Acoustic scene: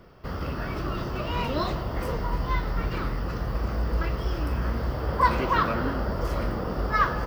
residential area